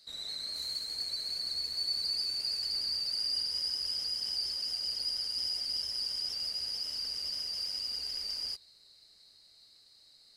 04 teapot boils - close 01:14:2008
Boiling some water for tea. Recorded with built-ins on a Sony D-50, close.